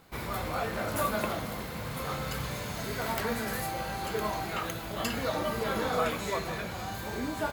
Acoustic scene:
crowded indoor